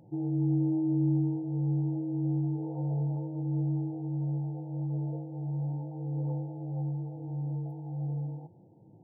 temple bell 001
Sound of a 1200 lbs. Japanese Temple Bell. Cast in 1532 and made of bronze. Recording from 2023 New Years Public bell ringing ceremony San Francisco. Long receding tone. Mono